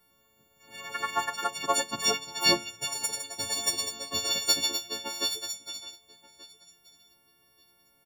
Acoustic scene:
kitchen